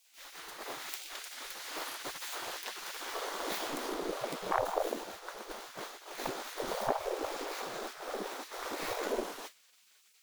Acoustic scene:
residential area